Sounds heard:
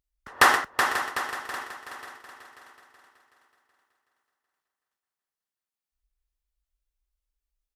clapping, hands